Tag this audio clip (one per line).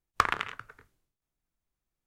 ambient
dice
misc
noise